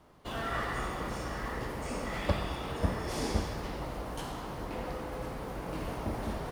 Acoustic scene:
subway station